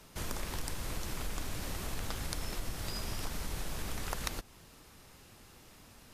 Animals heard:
Black-throated Green Warbler